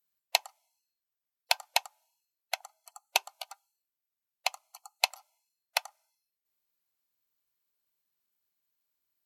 es-mouseclicks
click, clicking, computer, keyboard, laptop, mouse, typing